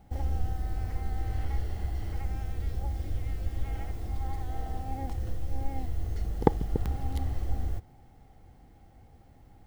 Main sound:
mosquito